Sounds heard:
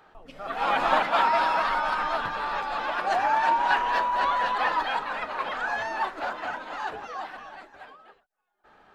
laughter, human voice